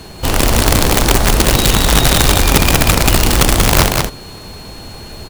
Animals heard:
Blue Jay, Red-eyed Vireo